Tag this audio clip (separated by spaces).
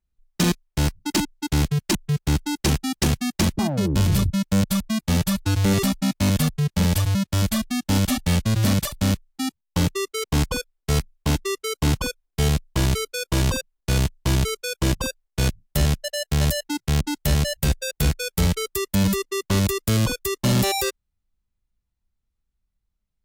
8-bit 8bit aka Blix Bytes Fantasy Happy Lost Micah Moons Young